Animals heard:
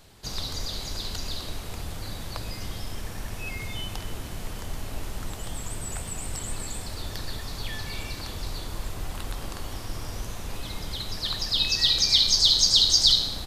Black-and-white Warbler, Black-throated Blue Warbler, Magnolia Warbler, Ovenbird, Wood Thrush